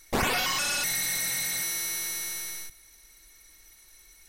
Electro Trash
Made this in Bfxr, could be cool for a weird computer malfunction noise.
8-bit, 8bit